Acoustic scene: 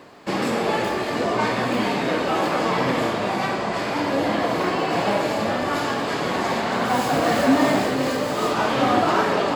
restaurant